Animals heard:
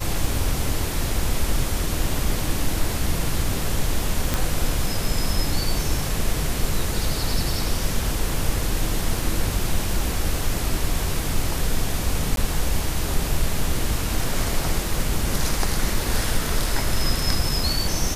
Black-throated Blue Warbler, Black-throated Green Warbler